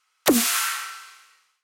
Xtrullor Snare 07 preclap
A free snare I made for free use. Have fun!